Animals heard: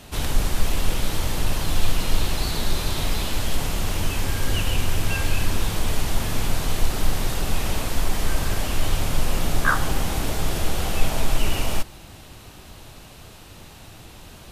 American Robin, Blue Jay, Blue-headed Vireo, Hooded Merganser, Ovenbird